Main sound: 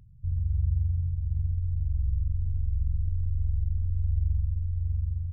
bell